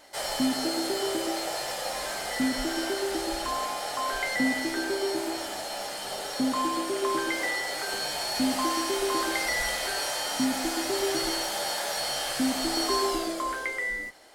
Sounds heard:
phone ringing, vacuum cleaner